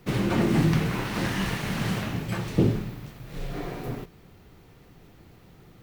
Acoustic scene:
elevator